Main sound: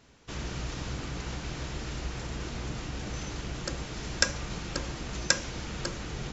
valve